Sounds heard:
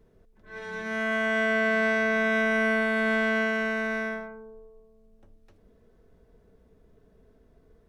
bowed string instrument, musical instrument, music